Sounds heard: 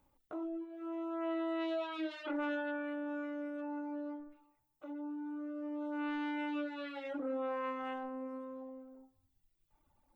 brass instrument, musical instrument, music